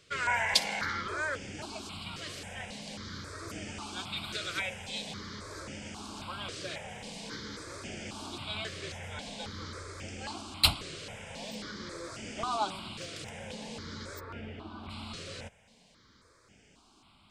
A man hails a cab for his wife and daughter while he trudges on outside the Natural History Museum on the National Mall in Washington DC recorded with DS-40 and edited in Wavosaur.